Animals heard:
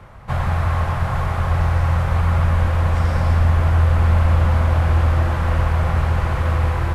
Gray Catbird